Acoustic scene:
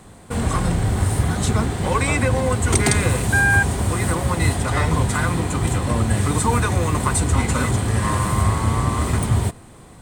car